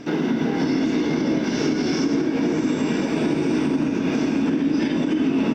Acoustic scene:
subway